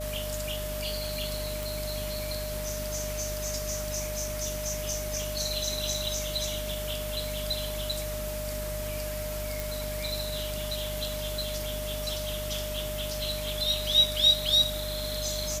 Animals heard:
Black-collared Apalis, Gray Apalis